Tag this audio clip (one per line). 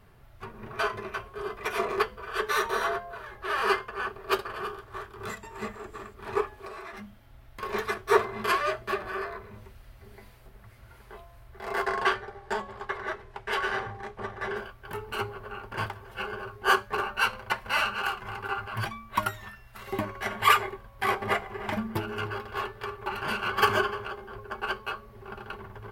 fx
guitar-scratch